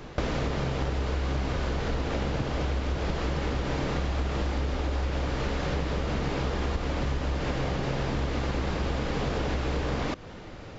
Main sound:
fan